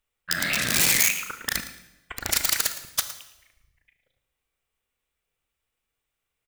Gassy Fart
butt, fart, gas, gross, poop